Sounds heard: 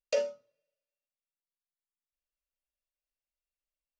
cowbell, bell